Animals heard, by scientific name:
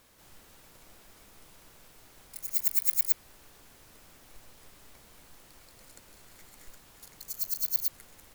Parnassiana coracis